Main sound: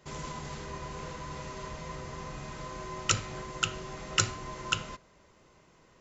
valve